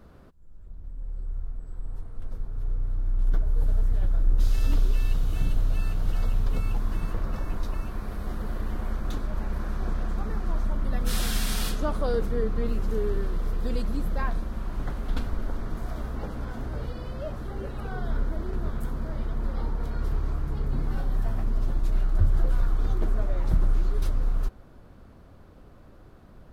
London bus, traffic, doors openings, announcement 2013